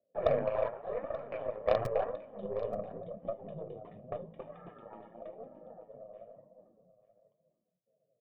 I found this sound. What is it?
An old sound I discovered cut from a video recording of a play. Audience is heard clapping, cheering, and whistling.
cheer, clapping, play, whistle, clap, audience, adults, cheering